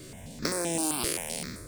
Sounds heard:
fart